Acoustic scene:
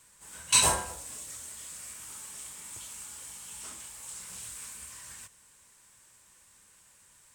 kitchen